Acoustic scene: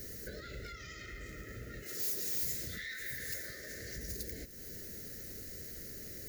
residential area